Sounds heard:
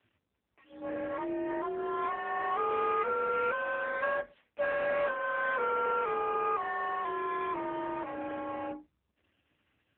wind instrument and woodwind instrument, musical instrument, music